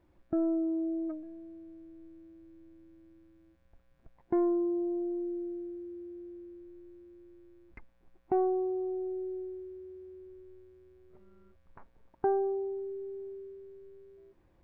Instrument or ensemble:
electric guitar